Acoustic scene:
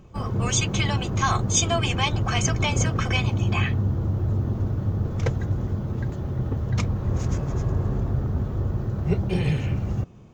car